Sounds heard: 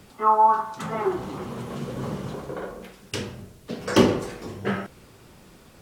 sliding door, door, domestic sounds and home sounds